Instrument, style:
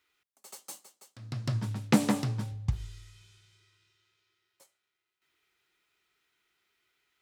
drum kit, jazz